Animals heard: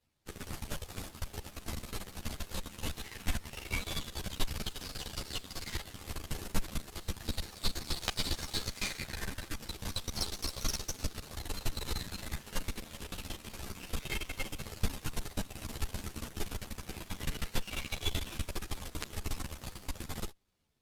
Eastern Wood pewee, Ovenbird, Veery, Wood Thrush, Yellow-rumped Warbler